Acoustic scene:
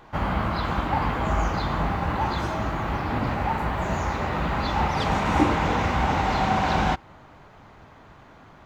park